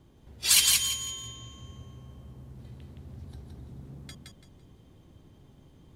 Sword Slice 15
Fifteenth recording of sword in large enclosed space slicing through body or against another metal weapon.
movie, slice, sword, foley, slash, sword-slash